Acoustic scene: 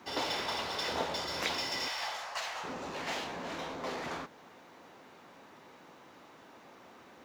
elevator